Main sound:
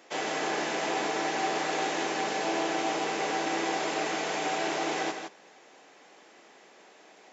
fan